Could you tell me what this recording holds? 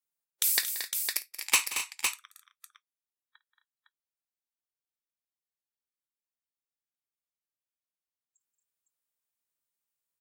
open-can (clean)
open, opening, coke, can, drink, soda